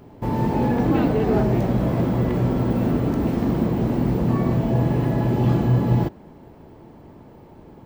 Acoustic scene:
crowded indoor